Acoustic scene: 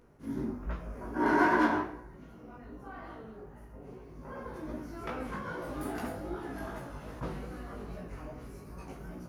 restaurant